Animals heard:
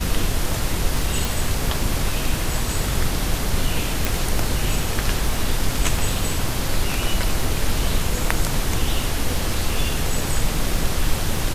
American Robin, Red-eyed Vireo